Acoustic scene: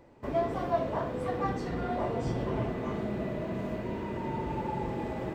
subway